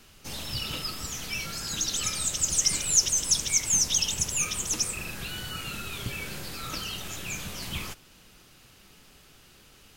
morning-birds short01
Recording taken in November 2011, at a inn in Ilha Grande, Rio de Janeiro, Brazil. Birds singing, recorded from the window of the room where I stayed. Strangely, the bird sounds here are better than the ones I recorded in the forest :P.
bird, birds, brazil, field-recording, ilha-grande, morning, rio-de-janeiro